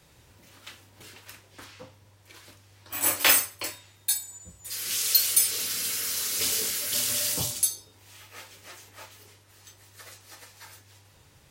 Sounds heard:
cutlery dishes, footsteps, running water